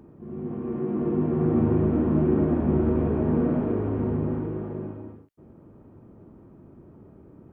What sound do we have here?
Pad from deep space. Sounds like a very dramatic drone.
Very large sound.
You can improve the "unnatural" release of this sample by using a reverb.
3 transpositions available.